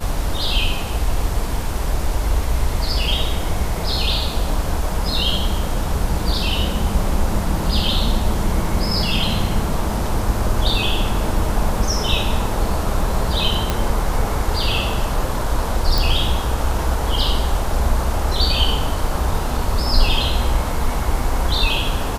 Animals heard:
Eastern Wood pewee, Red-eyed Vireo